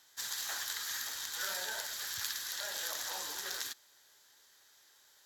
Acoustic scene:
restaurant